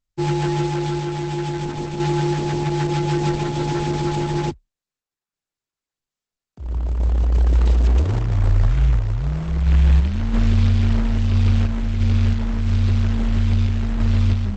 Sci-Fi Engine Car Drone Helicopter Spaceship
Artificial synthesized sound of sci-fi engine (car, helicopter, drone, quadcopter, spaceship). Different speed (gear).